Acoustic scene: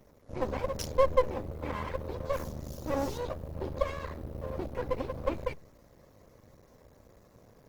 car